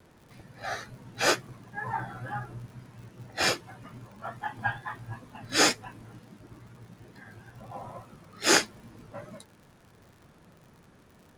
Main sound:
sniff